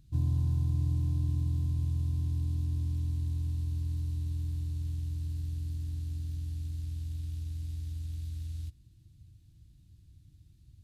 Clean E7 Guitar Chord
An E7(dominant)chord, played on guitar.